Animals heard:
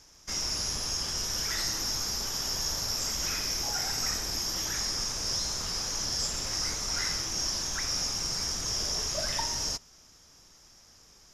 Russet-backed Oropendola, unidentified bird